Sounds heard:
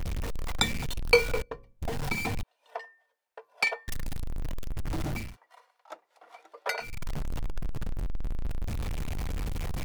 chink and clink, glass